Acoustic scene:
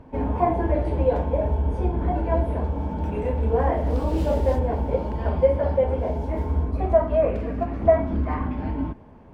subway